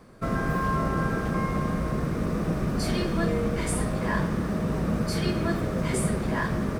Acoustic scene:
subway